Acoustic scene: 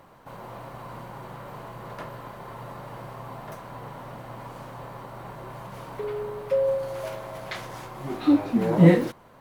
elevator